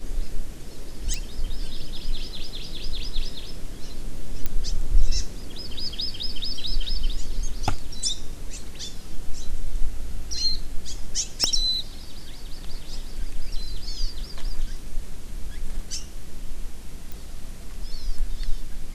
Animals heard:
Hawaii Amakihi, Warbling White-eye